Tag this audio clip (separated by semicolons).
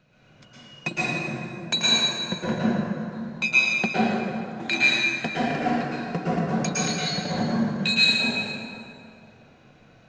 crystal; glass; glasses; kitchen